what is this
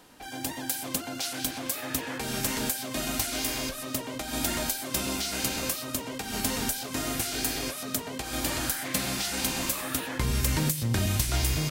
Synth/bass Short or Intro
I created this "happy" sort of synth intro again, with Garageband. The initial idea I had for the song was something that had to do with ice and crystals, which you can kinda get out of the tone.
Enjoy!